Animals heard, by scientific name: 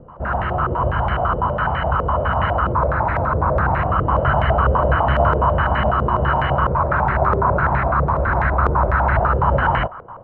Oecanthus niveus